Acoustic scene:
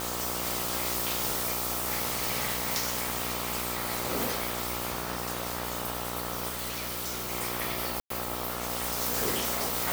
restroom